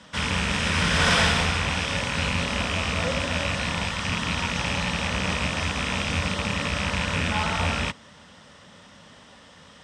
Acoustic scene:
residential area